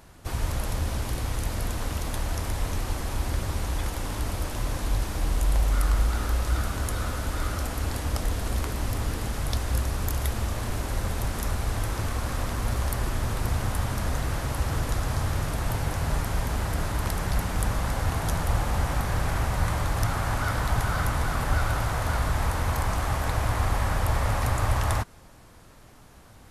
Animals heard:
American Crow